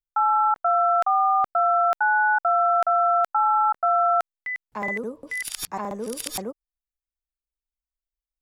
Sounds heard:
telephone, alarm